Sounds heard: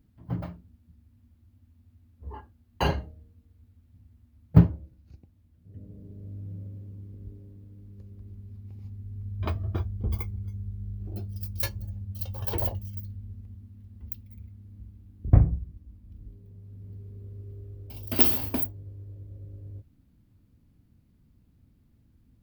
cutlery dishes, microwave